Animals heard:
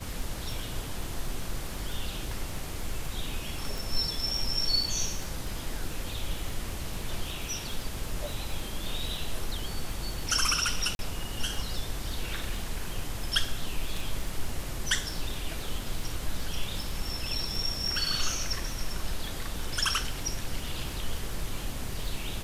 Black-throated Green Warbler, Blue-headed Vireo, Eastern Wood pewee, Red-eyed Vireo, Unknown Mammal